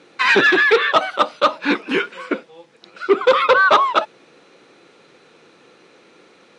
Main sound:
laughter